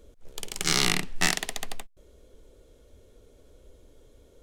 Bench Creak 2
Sound of an old wooden bench creaking
Wooden, Bench